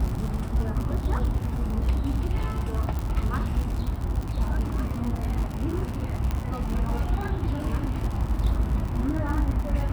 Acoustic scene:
park